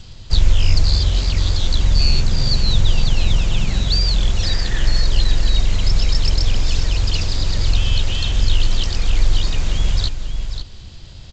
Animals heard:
Eurasian Skylark